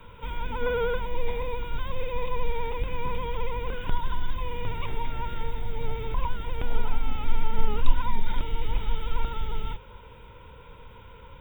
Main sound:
mosquito